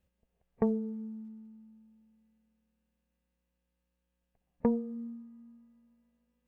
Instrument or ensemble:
electric guitar